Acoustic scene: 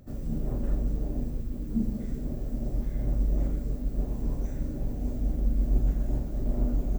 elevator